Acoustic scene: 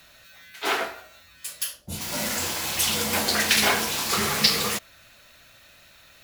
restroom